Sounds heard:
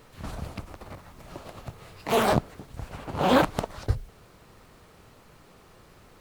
zipper (clothing), domestic sounds and home sounds